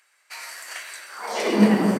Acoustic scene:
subway station